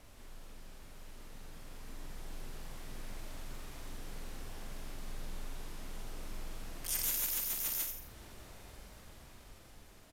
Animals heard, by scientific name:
Parnassiana gionica